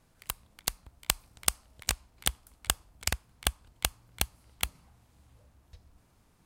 Sounds from objects that are beloved to the participant pupils at the Doctor Puigvert school, in Barcelona. The source of the sounds has to be guessed.
doctor-puigvert, mysounds, sonsdebarcelona